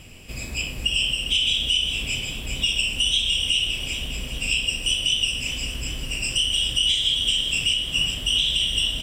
Some cacomixtles (ringtail) make their characteristic noise at night, in the suburbs of Mexico City.
Sennheiser Ambeo Smart Headphones, Noise reduction and normalization on Audacity.